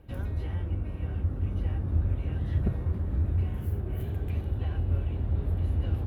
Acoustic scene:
car